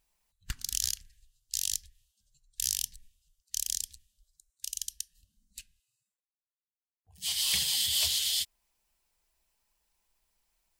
A clockwork Stegasaurus toy being wound with a key and walking across a desk.
clockwork, desk, mechanical-toy, mechanism, stegasaurus, toy, walk, wind, wind-up